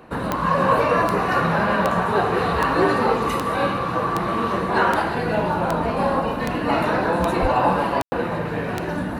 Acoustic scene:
cafe